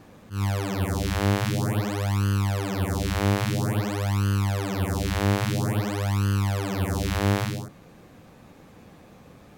GALLE Florian 2013 2014 son1
**Production
Made using only Audacity :
- Generate a sawtooth wave (frequency 100 Hz, amplitude 0.4)
- Apply an effect phaser (15 phases, modify 157, depth 176)
- And apply a cross fade in and a cross fade out
**Typologie: Continu varié
**Morphologie :
Masse : son cannelé
Timbre harmonique : envoutant, sous-tension, méfiance
Grain : le son parait rugueux mais strident
Allure : le son comporte un vibrato (coté chantant)
Dynamique : l'attaque est plutôt abrupte mais sans surprendre l'oreille
Profil mélodique : variation serpentine
Profil de masse : se situe au niveau de la hauteur d'un son d'avion
electricity, voltage